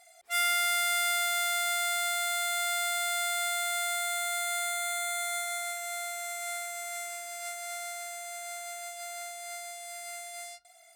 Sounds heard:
harmonica, musical instrument, music